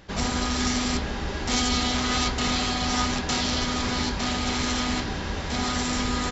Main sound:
slide rail